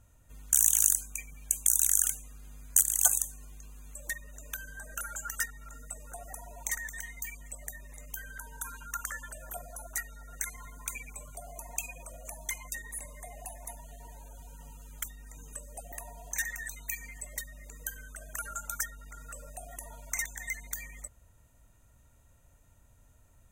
My "le Petit Prince" music box
humming, little-prince, melody, music-box, musicbox